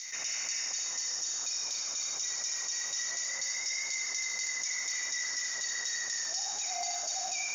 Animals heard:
Goeldi's Antbird, Gray-fronted Dove, Hauxwell's Thrush, Plumbeous Antbird, Plumbeous Pigeon, Rufous-fronted Antthrush, unidentified bird